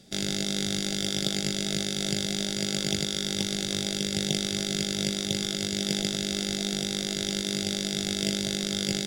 An Arc Welder, zapping.